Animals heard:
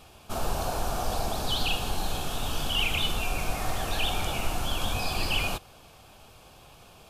Chestnut-sided Warbler, Red-eyed Vireo, Rose-breasted Grosbeak, Scarlet Tanager, Veery